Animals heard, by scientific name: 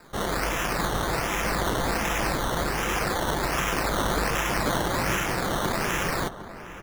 Chorthippus brunneus